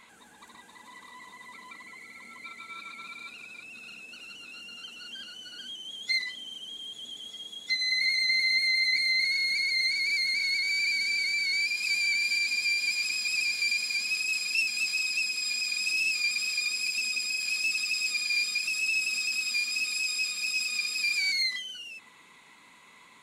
HOME KITCHEN KETTLE WHISTLE
hiss, home, house, kettle, kitchen, whistle